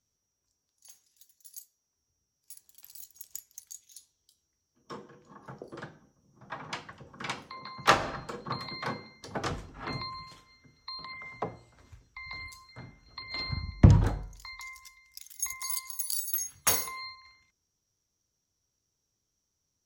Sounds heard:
door open close, keychain, phone ringing